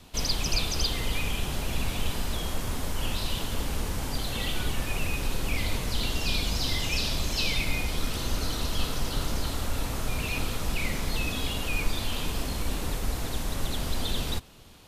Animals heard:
American Robin, Eastern Wood pewee, Ovenbird, Red-eyed Vireo, Wood Thrush